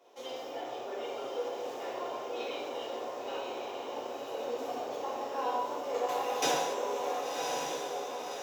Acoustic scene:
bus